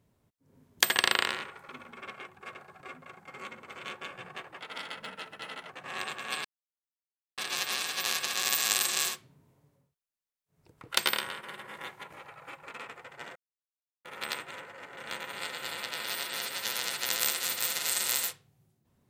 SFX - Spinning Coin
Close-perspective recording of coin (South African 5 Rand) spinning on a composite (superwood) desk. Two takes.
Recorded with a Zoom H6 with XY capsule set to 90º, for a sound design class prac.